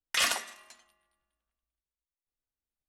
Broken Metallic
Breaking a piece of handmade rejected pottery into a large aluminum brewing pot.
shatter, break, pottery, crack, chains, clatter, glass, smash, shards, grinding, breaking, crash, trash, crumble